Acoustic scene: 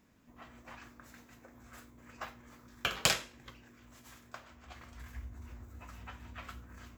kitchen